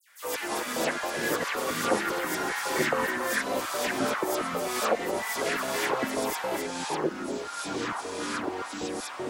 120bpm loop reversed
Extract from my old and unused record, then reversed and bars rearranged to match original position. Bass, drums, synth.
120 bpm, 4 bars, loops almost perfectly.
120bpm, loop